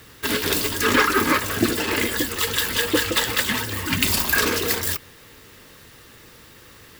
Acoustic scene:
kitchen